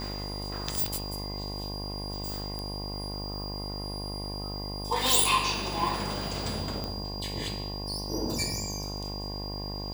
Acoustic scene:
elevator